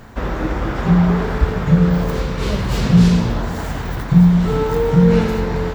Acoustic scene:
cafe